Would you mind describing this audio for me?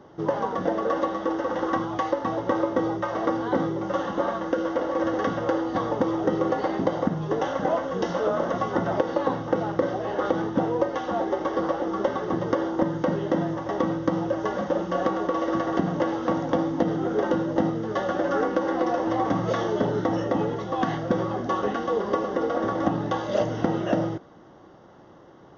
1 Theyam entering the shrine area
Drumming as the dancer is prepared
spirit, ritual